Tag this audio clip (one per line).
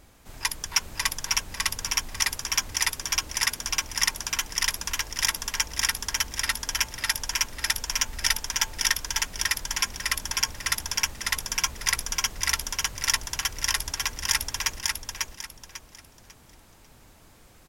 clock
tick
ticking